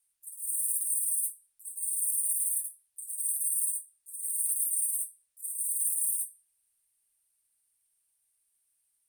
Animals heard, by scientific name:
Calliphona koenigi